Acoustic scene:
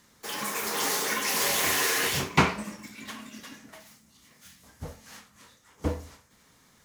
restroom